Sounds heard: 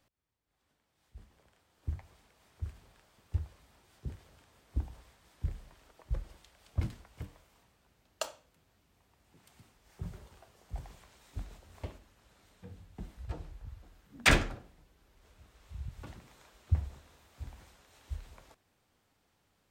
door open close, footsteps, light switch